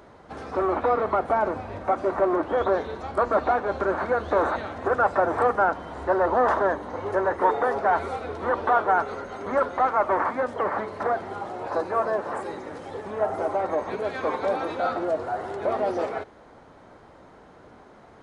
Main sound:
speech